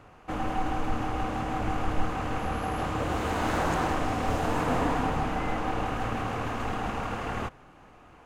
Diesel truck and small car
A diesel engine in the street pulling up, and taking off followed by a small car with a loud muffler. Recorded on a Tascam DR-07 in Chicago.
Car, Diesel-engine, Muffler, Public, Road, Street, Traffic, truck